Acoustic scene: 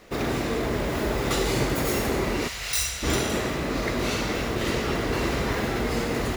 restaurant